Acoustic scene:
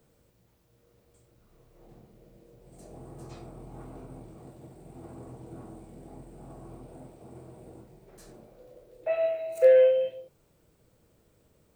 elevator